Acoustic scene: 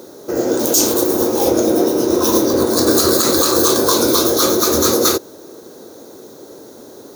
restroom